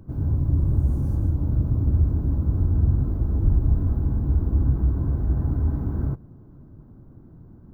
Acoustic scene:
car